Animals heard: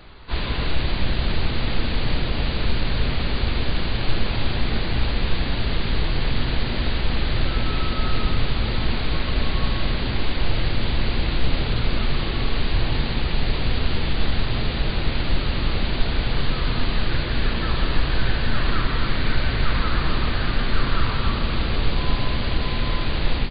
Black-capped Chickadee, Northern Parula, Ovenbird